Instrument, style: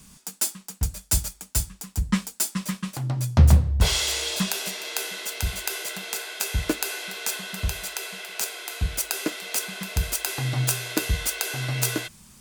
drum kit, afrocuban